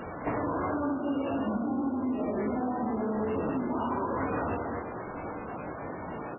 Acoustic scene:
subway station